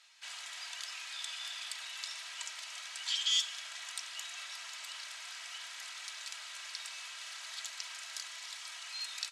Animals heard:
Blue Jay, Common Grackle, Red-winged Blackbird